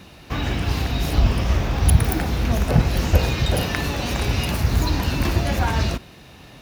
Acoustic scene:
park